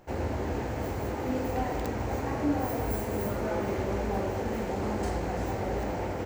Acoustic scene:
subway station